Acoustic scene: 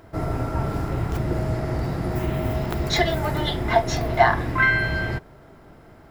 subway